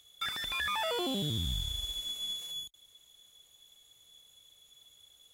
Digital glitch 054
Little beep mellody.
Created using a VST instrument called NoizDumpster, by The Lower Rhythm.
Might be useful as special effects on retro style games or in glitch music an similar genres.
You can find NoizDumpster here:
electronic, TheLowerRhythm, beeping, digital, glitch, harsh, lo-fi, NoizDumpster, noise, VST, computer, TLR, artificial, beep